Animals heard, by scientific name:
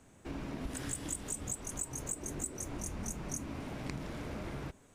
Pholidoptera aptera